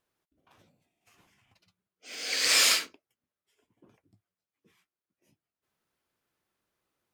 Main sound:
sniff